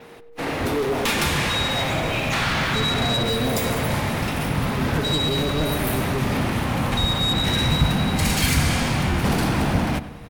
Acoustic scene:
subway station